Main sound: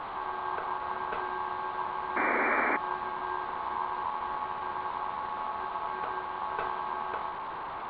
valve